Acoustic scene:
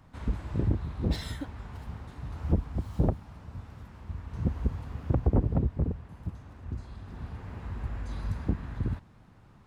car